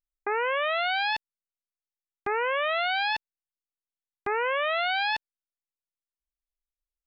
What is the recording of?
jsyd klaxon
Synthesized version of a klaxon sound effect used in the 1960s star trek show. I analyzed a recording of the original sound and then synthesized it using my own JSyd software.